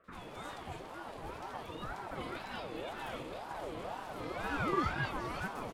marcha de las putas y maracas 05 - gritos orgasmicos
Lucha por un orgasmo libre, colectivo y popular. A ver quien lleva la batuta, si el papa fuera mujer.
Trutruca presenta no, no. No, no, no, no. Nosotras decidimos como nos vestimos. Arriba las manos, abajo los calzones.
protest, santiago, silvestri, calle, gritos, leonor, putas, marcha, maracas, crowd, street, chile, protesta